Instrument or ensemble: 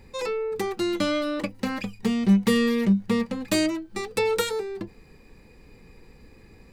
acoustic guitar